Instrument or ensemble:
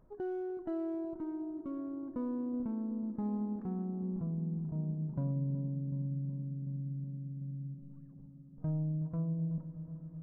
electric guitar